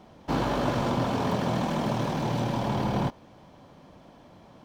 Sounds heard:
engine starting, engine